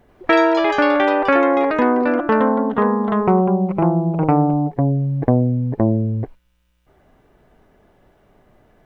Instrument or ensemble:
electric guitar